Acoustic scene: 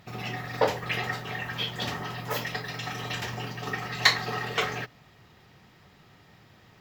restroom